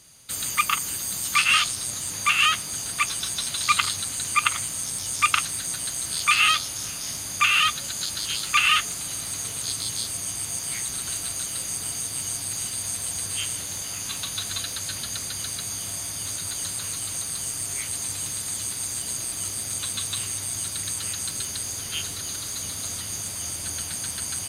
Frogs and Crickets Wapa di Ume
Frogs and crickets recorded at the Wapa di Ume resort in Bali, Indonesia. Internal microphones of the Zoom H4n
bali, ricefields, crickets, frogs, H4n, indonesia, field-recording